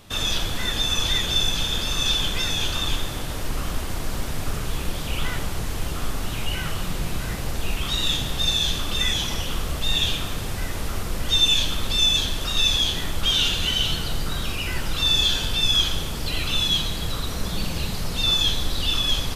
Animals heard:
American Crow, Blue Jay, Red-eyed Vireo